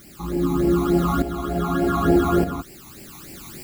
Action4ME mixdown
Many thanks to the creators of
atmospheric, calm, chillwave, distance, euphoric, loop, melodic, pad, polyphonic, soft, technology, warm